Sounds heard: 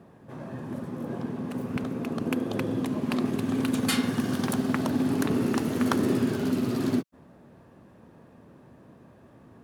motorcycle, motor vehicle (road), vehicle